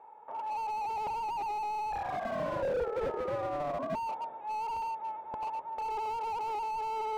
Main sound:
mosquito